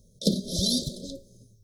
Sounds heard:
engine starting, engine